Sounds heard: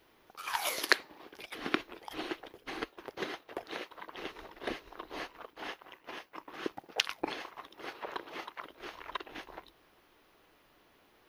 chewing and mastication